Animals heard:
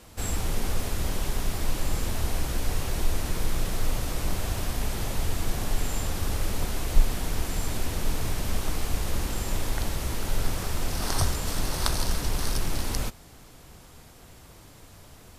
Brown Creeper